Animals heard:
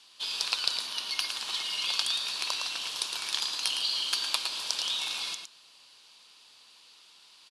Apapane, Iiwi